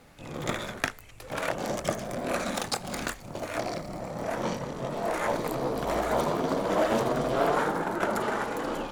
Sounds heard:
skateboard, vehicle